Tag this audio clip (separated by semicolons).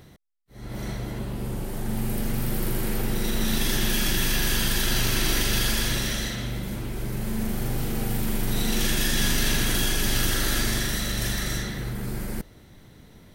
industrial; sound-effect